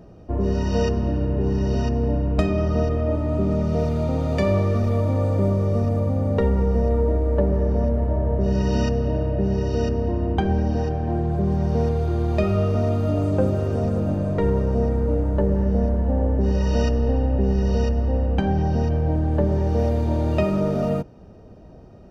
Ambiance guitar X1 - Ambiance music track,
Ace, Ambiance, ambient, atmosphere, effect, electronic, guitar, Loop, loopmusic, music, original, Piano, sample, sound, soundtrack, stab, stabs, track